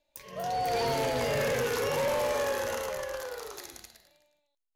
cheering sound
using Voice Recorder on Samsung Galaxy Note 9 record my own voice.
then mix them using Audacity.
cheer, cheering, clap, clapping, glad, positive, reaction, win